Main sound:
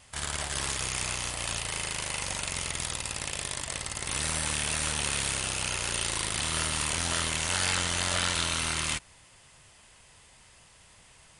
bicycle